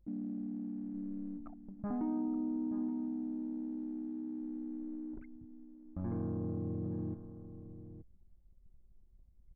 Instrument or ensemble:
electric guitar